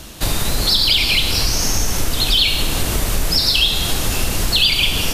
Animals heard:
Black-throated Green Warbler, Eastern Wood pewee, Red-eyed Vireo